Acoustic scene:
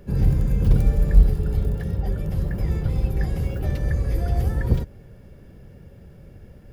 car